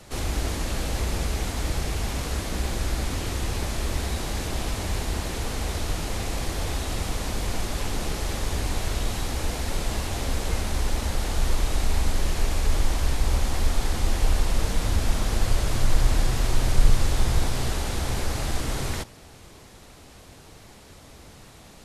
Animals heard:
Eastern Wood-Pewee